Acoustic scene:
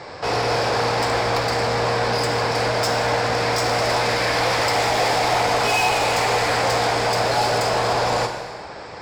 street